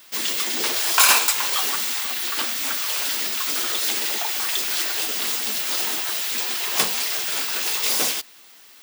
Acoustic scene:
kitchen